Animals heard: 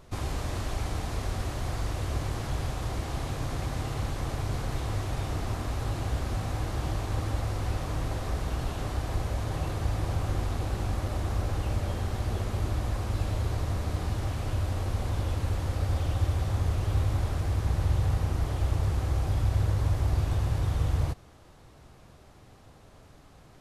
unidentified bird